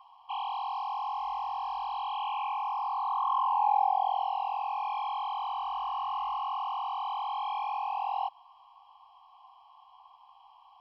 One tone laser beam created using a kaos pad.
beam, fi, laser, sci